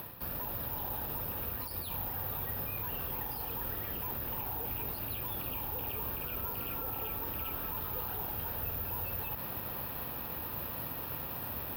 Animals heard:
Yellow-breasted Apalis